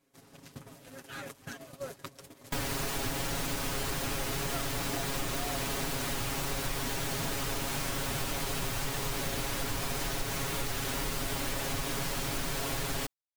Lappi, poroerotus, porot ajetaan kirnuun / Lapland, reindeer round-up, separation, a herd of reindeer is driven into a churn, bells, grunting, dog, human voices
Lauma poroja aitauksessa, porot ajetaan kirnuun, ääntelyä, roukumista, kelloja, koira haukkuu, ihmisääniä.
Paikka/Place: Suomi / Finland / Inari, Hirvassalmi
Aika/Date: 13.01.1977
Field-Recording, Finland, Finnish-Broadcasting-Company, Lapland, Lappi, Poro, Porotalous, Reindeer, Reindeer-farming, Soundfx, Suomi, Talvi, Tehosteet, Winter, Yle, Yleisradio